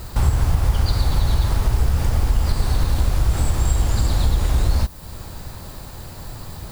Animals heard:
American Goldfinch, unidentified bird